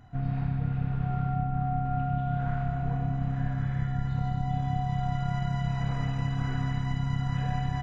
Creepy background track
A background made with french horn, some violin and steam.
Did you like this sound?